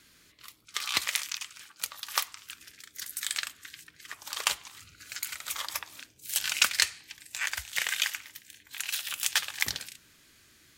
Wet Crunching 2
Wet crunching sounds of a bell pepper. Could be used for a zombie eating brains, or maybe some fast growing vines in a cave. Or perhaps stepping on some wet earth. Slightly echo room. Endless opportunities.
Recorded on a Blue Yeti Microphone. Background noise removal.
chew, pepper, eat, interior, zombie, crunch, apple, vines, bell, bite, grow, munch, wet